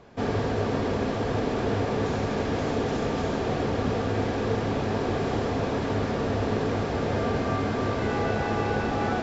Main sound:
fan